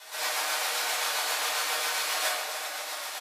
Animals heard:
Mourning Dove